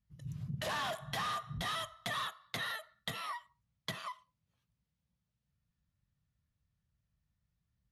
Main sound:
cough